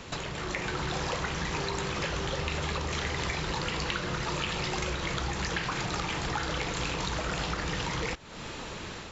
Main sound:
pump